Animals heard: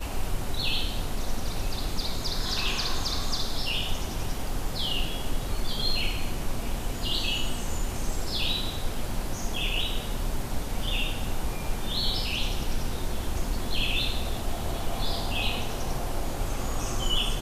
Black-capped Chickadee, Blackburnian Warbler, Ovenbird, Red-eyed Vireo